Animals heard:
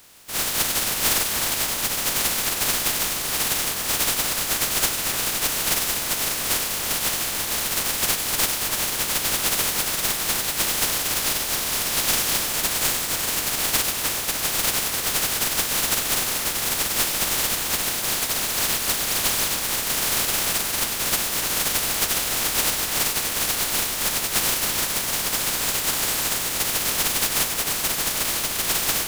American Crow, Black-and-white Warbler, Eastern Wood pewee, Ovenbird, Red-eyed Vireo, Wood Thrush